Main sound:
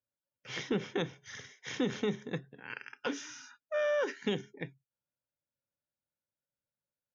laughter